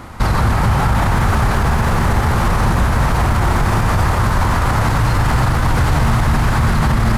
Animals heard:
Common Yellowthroat